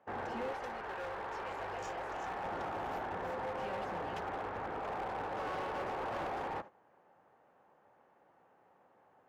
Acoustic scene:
car